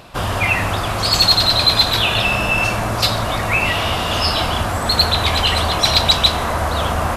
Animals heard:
Gray Catbird, Red-eyed Vireo, Red-winged Blackbird